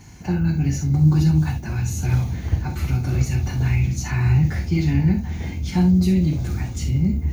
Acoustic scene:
car